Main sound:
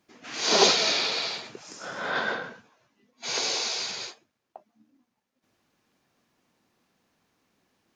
sniff